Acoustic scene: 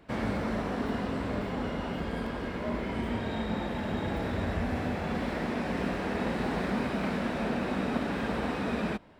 subway station